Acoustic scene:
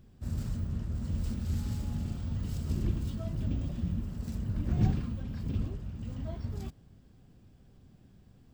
bus